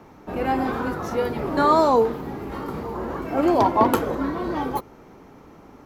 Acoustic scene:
restaurant